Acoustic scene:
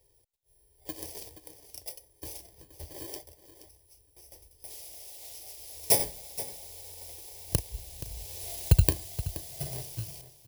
kitchen